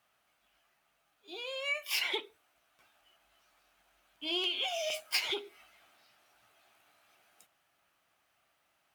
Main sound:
sneeze